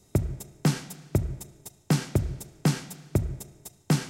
just a drum loop :) (created with FLstudio mobile)
synth, drum, drums